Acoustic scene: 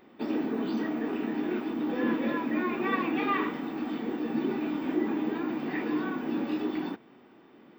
park